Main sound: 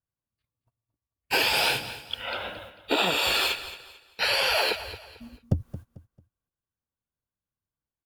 sniff